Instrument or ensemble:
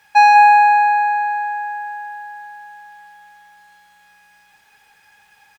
piano